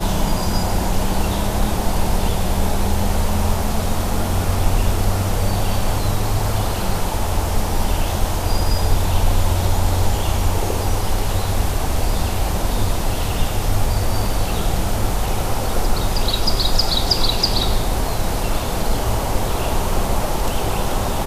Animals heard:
Black-throated Blue Warbler, Black-throated Green Warbler, Ovenbird, Red-eyed Vireo